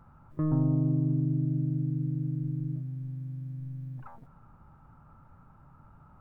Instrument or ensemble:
electric guitar